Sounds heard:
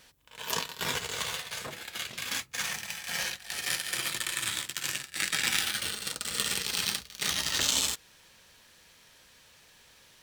tearing